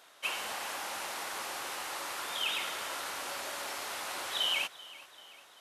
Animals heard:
Yellow-throated Vireo